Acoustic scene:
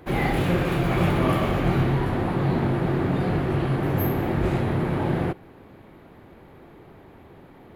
elevator